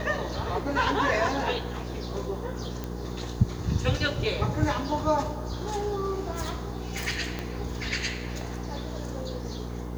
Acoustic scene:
residential area